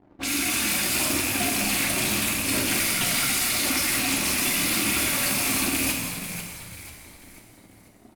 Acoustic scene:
kitchen